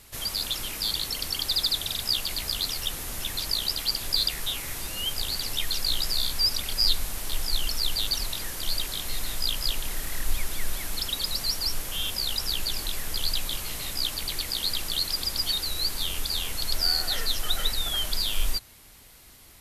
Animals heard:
Erckel's Francolin, Eurasian Skylark